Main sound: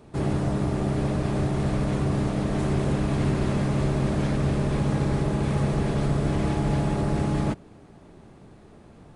bus